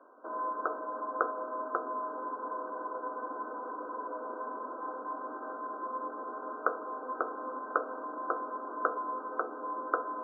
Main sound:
valve